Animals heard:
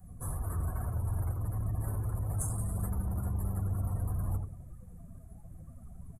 Gray Catbird